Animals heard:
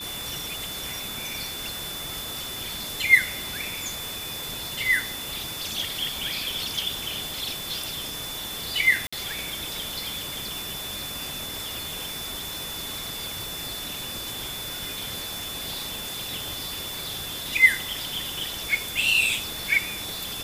African Black-headed Oriole